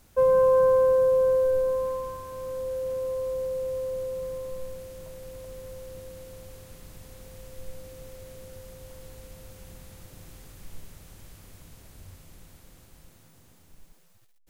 upright choiseul piano multisample recorded using zoom H4n
choiseul, upright, multisample, piano